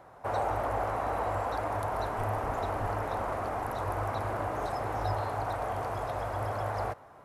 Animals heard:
Song Sparrow